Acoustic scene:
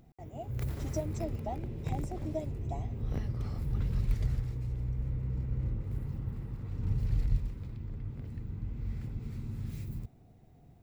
car